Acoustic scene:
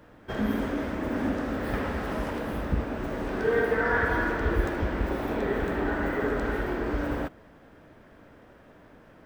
subway station